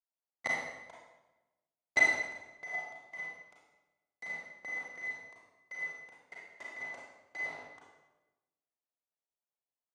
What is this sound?
Bad Fluorescent lamp clicks recorded in my bathroom with iPhone+Tascam iM2 microphone
light, broken, sfx, lamp, bulb, crackle, clicks, electricity